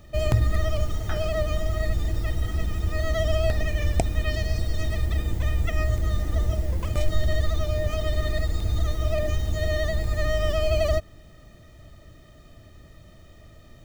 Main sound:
mosquito